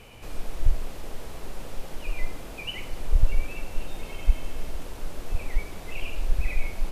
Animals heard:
American Robin, Wood Thrush